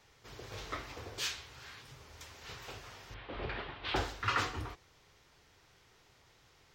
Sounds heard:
footsteps